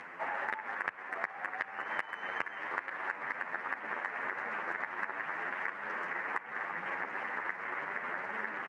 applauses theatre woo woohoo hooligan
Different applauses for different movies and conferences
applause, hooligan, theatre, woo, woohoo